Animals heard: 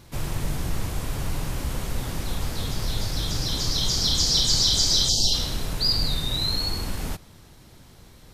Eastern Wood pewee, Ovenbird